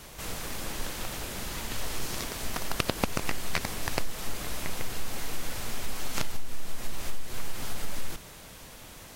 fist clenching (4)
Just made some anime style fist clenching sounds cause I wasn't able to find it somewhere.
clench, anger, clenching, anime, clenched, fist, fight